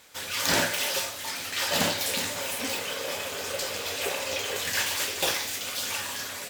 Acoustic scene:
restroom